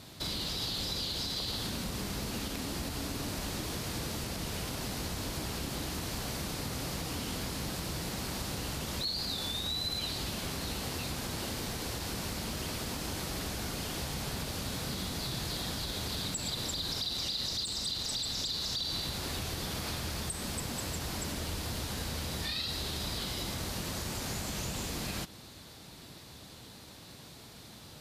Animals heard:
Black-and-white Warbler, Eastern Wood pewee, Ovenbird, Unknown, Veery